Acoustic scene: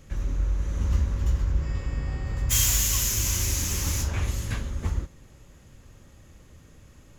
bus